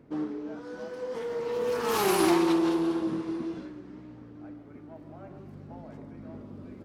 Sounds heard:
motorcycle, motor vehicle (road), vehicle